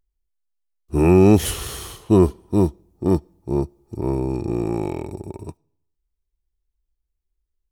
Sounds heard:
laughter, human voice